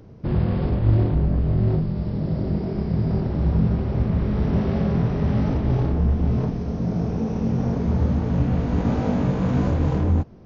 powering up
aliens, computer, engine, laser, motor, noise, ship, spaceship, weird